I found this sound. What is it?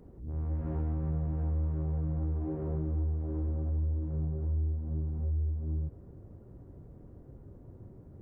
SteamPipe 7 DarkPad C3
This sample is part of the "SteamPipe Multisample 7 DarkPad" sample
pack. It is a multisample to import into your favourite samples. A
beautiful dark ambient pad sound, suitable for ambient music. In the
sample pack there are 16 samples evenly spread across 5 octaves (C1
till C6). The note in the sample name (C, E or G#) does not indicate
the pitch of the sound but the key on my keyboard. he sound was created
with the SteamPipe V3 ensemble from the user library of Reaktor. After that normalising and fades were applied within Cubase SX & Wavelab.
ambient, pad, multisample, reaktor